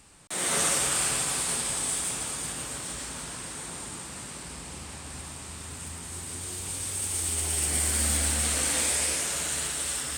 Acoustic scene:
street